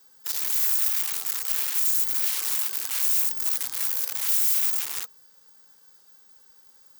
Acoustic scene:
crowded indoor